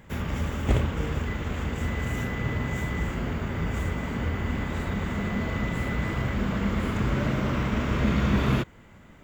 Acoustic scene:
street